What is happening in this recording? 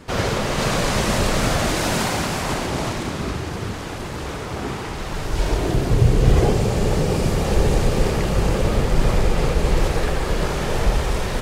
Rocky Surf 7 161205 mono
Waves, distant. Some chatter. - recorded on 5 Dec 2016 at 1000 Steps Beach, CA, USA. - Recorded using this microphone & recorder: Sennheiser MKH 416 mic, Zoom H4 recorder; Light editing done in ProTools.
field-recording, ocean, waves